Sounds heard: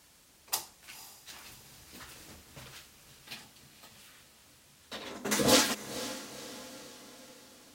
footsteps, light switch, toilet flushing